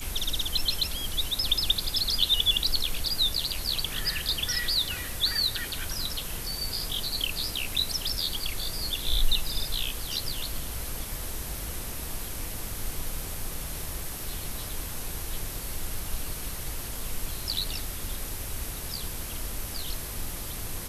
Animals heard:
Erckel's Francolin, Eurasian Skylark